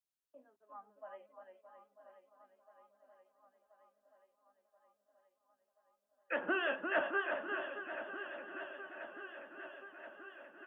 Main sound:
cough